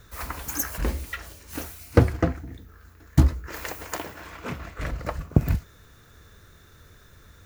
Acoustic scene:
kitchen